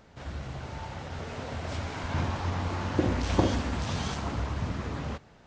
street poeple ambient sound
ambient, people, street